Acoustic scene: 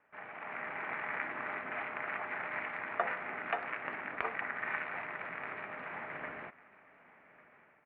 kitchen